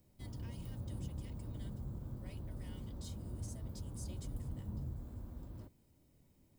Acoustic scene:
car